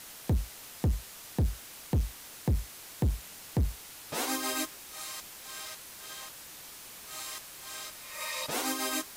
this song is a song I made in garageband and it doesn't sound like a theme it sounds like a song